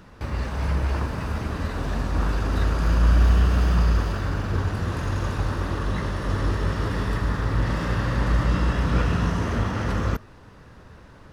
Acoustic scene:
street